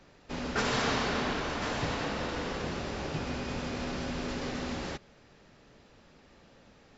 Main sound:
slide rail